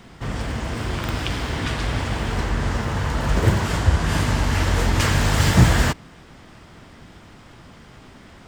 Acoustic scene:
residential area